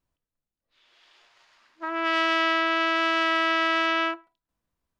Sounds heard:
trumpet, brass instrument, musical instrument, music